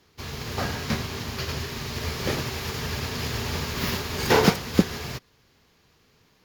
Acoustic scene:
kitchen